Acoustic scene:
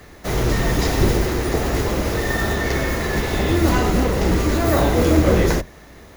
crowded indoor